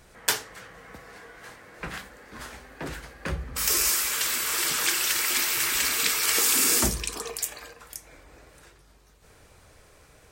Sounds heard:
footsteps, light switch, running water